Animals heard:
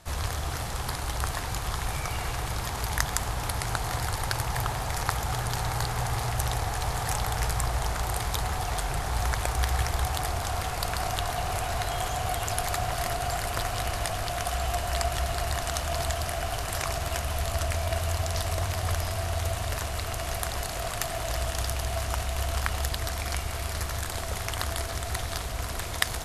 Wood Thrush